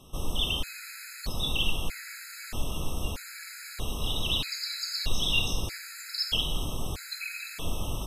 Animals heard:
Blackburnian Warbler, Ovenbird, Red-breasted Nuthatch, Red-eyed Vireo